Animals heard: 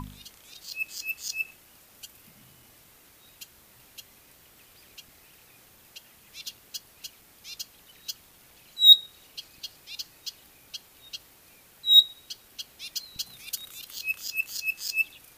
Pygmy Batis